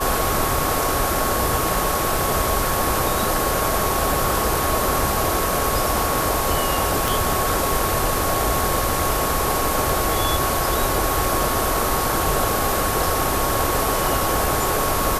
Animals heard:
Hermit Thrush, Mountain Chickadee, unidentified bird